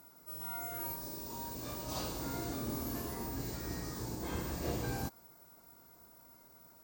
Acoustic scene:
elevator